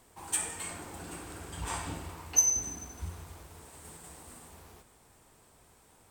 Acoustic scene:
elevator